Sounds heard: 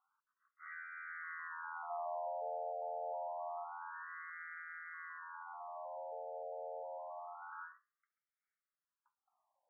bowed string instrument, musical instrument, music